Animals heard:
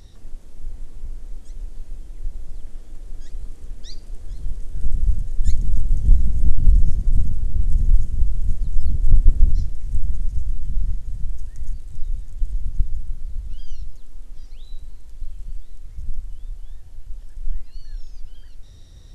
Chinese Hwamei, Hawaii Amakihi, Hawaiian Hawk